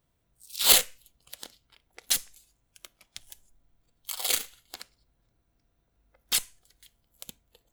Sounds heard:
packing tape and duct tape, tearing, domestic sounds and home sounds